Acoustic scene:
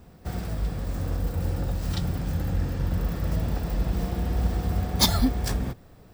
car